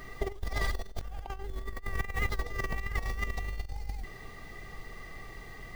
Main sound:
mosquito